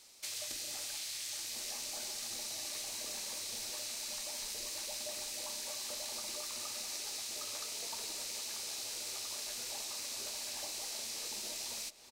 Running water bathroom
Recorded with a crude DIY binaural microphone and a Zoom H-5.
Cut and transcoded with ocenaudio.
bath, bathroom, crude-binaural, drain, drip, home, sink, splash, water